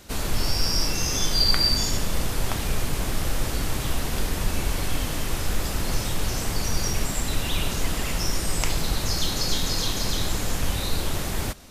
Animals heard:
Black-throated Green Warbler, Hermit Thrush, Ovenbird, Unknown